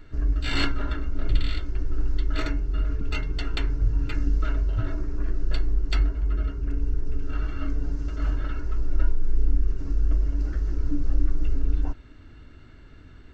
steelcable deck contact2
cable, boat, steel